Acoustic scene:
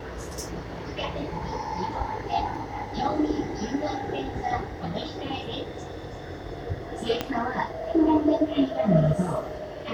subway